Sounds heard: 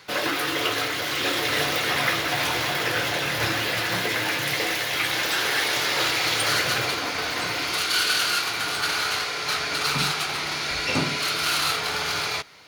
door open close, toilet flushing, vacuum cleaner